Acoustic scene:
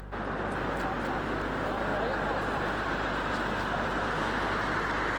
street